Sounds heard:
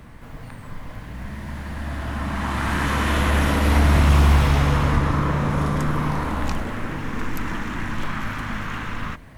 car passing by, car, motor vehicle (road), vehicle